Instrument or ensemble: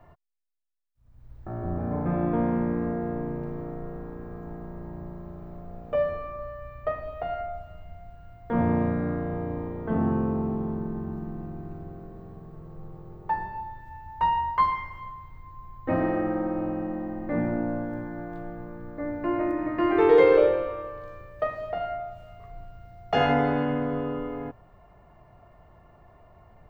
solo piano